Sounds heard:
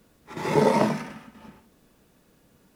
wood